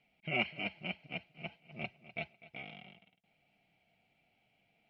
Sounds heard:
laughter, human voice